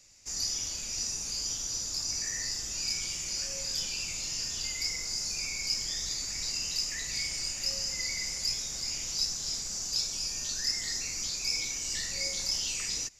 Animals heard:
Black-billed Thrush, Plumbeous Antbird, Screaming Piha, White-rumped Sirystes